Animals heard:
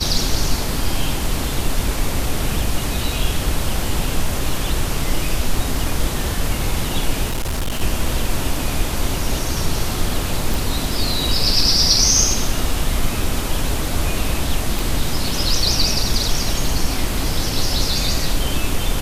Black-throated Blue Warbler, Chestnut-sided Warbler, Hermit Thrush, Red-eyed Vireo, Yellow-rumped Warbler